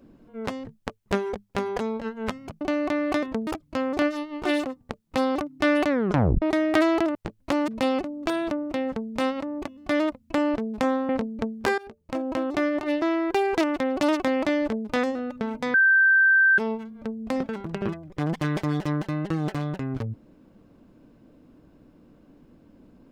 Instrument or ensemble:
acoustic guitar